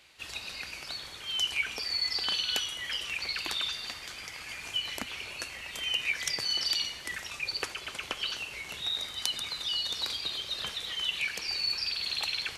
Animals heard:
Apapane, Hawaii Akepa, Omao, Warbling White-eye